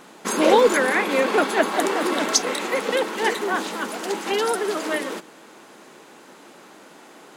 AMB S Dog-Park Busy 005
I recorded a busy dog park in Los Angeles from several different angles. Lots of dogs playing and barking. Lots of owners calling out, etc.
Recorded with: Sound Devices 702t, Beyer Dynamic MC930 mics
ambiance, barking, city, dog-park, dogs, people, pets, playing, walla